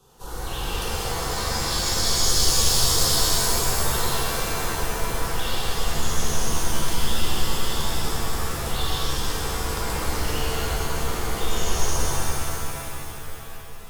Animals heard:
Black-capped Chickadee, Blue Jay, Ovenbird, Red-eyed Vireo, Rose-breasted Grosbeak